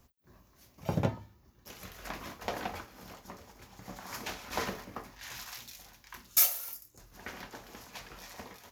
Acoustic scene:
kitchen